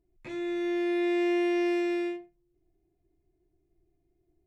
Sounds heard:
bowed string instrument, musical instrument, music